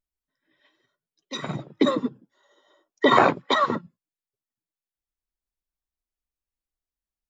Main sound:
cough